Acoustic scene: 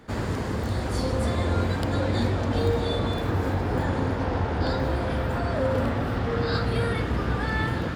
street